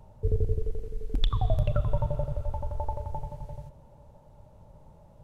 space blip4
A cute sort of spaced out alien computer bleep. Home made Nord Modular patch through a SPX90 reverb.
alien, bleep, blip, bloop, digital, echo, reverb, space